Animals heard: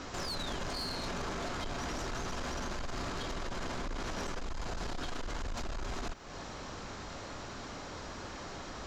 Common Tody-Flycatcher, Rufous-collared Sparrow